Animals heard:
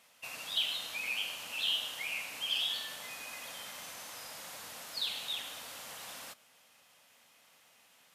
Black-throated Green Warbler, Blue-headed Vireo, Hermit Thrush, Scarlet Tanager